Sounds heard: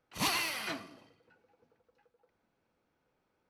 drill, power tool, tools